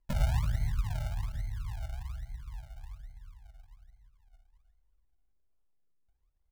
Lots of lows, perhaps inaudible on small speakers. Not quite so "ringy" or gong-like as the original Cinematic Boom, and perhaps better because of that fact. This one has some frequency shaping, especially at the very beginning (first 80 ms) to give a subtle feeling of impact, and has been reverberated for a very smooth decay. This is the 44.1/16 version. Created within Cool Edit Pro.